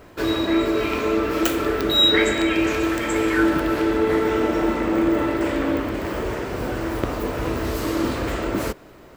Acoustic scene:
subway station